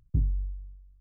Kick coming from Yamaha PSR-215 going to EQ-10 -> Morley Pro Series II -> Boss MD-2 ending up at UR44.
BOSS, EQ-10, HIP-HOP, HOUSE, II, KICK, MD-2, MORLEY, MXR, PRO, PSR-215, SERIES, TECHNO, YAMAHA